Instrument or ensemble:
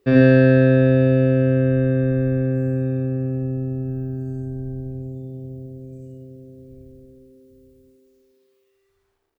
harpsichord